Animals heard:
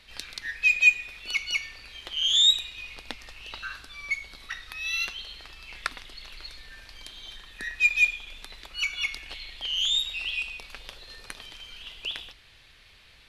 Iiwi